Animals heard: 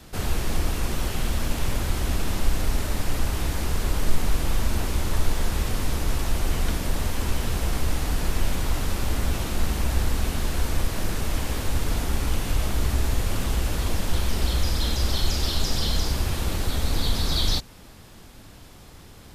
Ovenbird